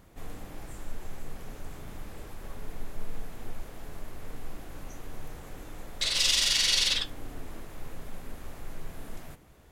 2 baby pionus (parrots) screaming on the roof in the interior of Minas Gerais, Brazil.
Twin sound: neighing horse